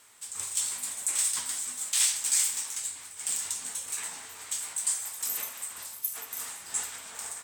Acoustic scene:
restroom